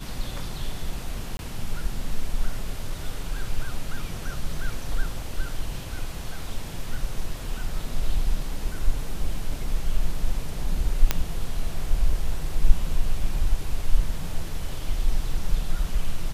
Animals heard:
American Crow, Chestnut-sided Warbler, Ovenbird